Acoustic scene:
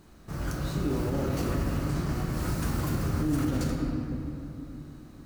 subway